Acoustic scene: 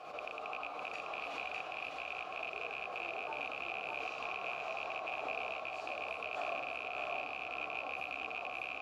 crowded indoor